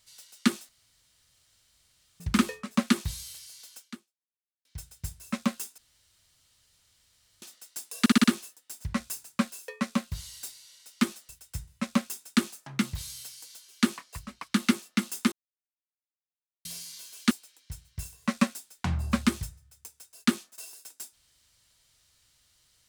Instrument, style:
drum kit, rock